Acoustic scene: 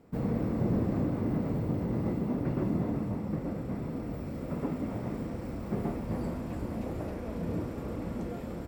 subway